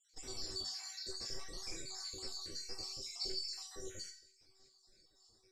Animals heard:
Spot-winged Antshrike